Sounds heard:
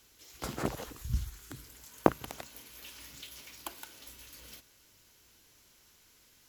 light switch